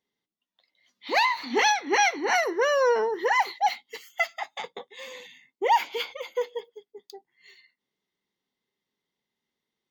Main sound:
laughter